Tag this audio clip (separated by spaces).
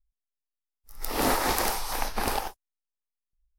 hairbrush CZ Panska Czech brush Pansk brushing